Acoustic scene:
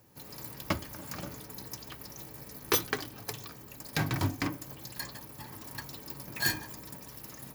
kitchen